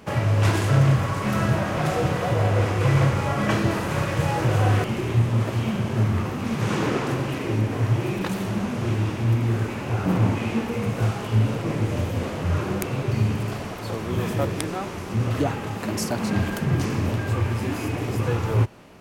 dec2016 Naiwasha Lake flower factory Kenya
Kenya, Naiwasha Lake flower factory, cutting room ambients